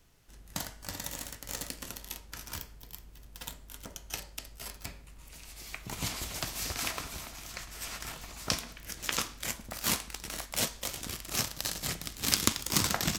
Ripping Paper
Playing around with paper
Recorded with Zoom H2. Edited with Audacity.
rip, ripping, cut, paper, object, cutting, rustle